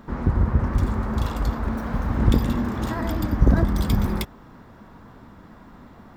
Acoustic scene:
residential area